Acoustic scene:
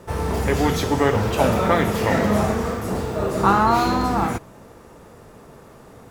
cafe